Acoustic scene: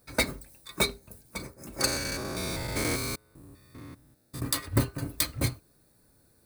kitchen